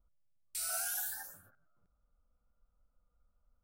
When you charge your attack or when your do a special in a fighting game.